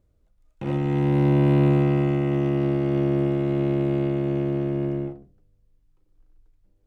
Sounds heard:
bowed string instrument, musical instrument, music